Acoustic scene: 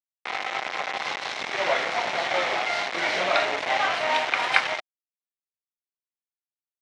restaurant